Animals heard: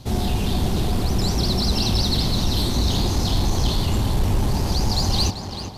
Chestnut-sided Warbler, Ovenbird, Red-eyed Vireo